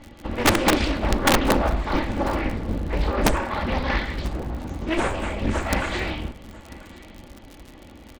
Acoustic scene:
subway